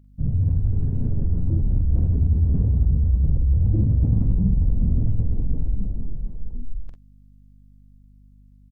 Underwater Rumble
bass, low, Underwater, water, rumble, dark, deep, low-frequency